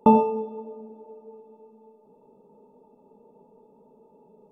windows-like physical modeled alert sound original 2 [Oneshot] {Render as Loop}
UI sound effect. On an ongoing basis more will be added here
And I'll batch upload here every so often.
2, alert, modeled, original, physical, sound, windows-like